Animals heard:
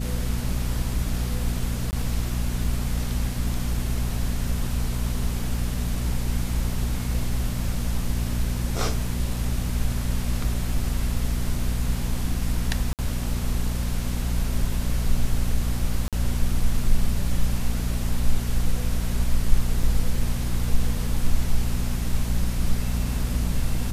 Mourning Dove